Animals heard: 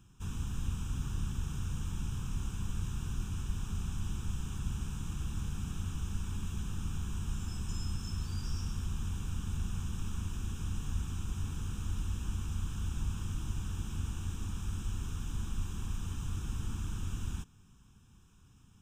Black-throated Green Warbler, Blackburnian Warbler